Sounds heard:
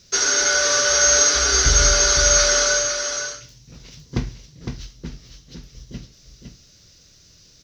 footsteps, vacuum cleaner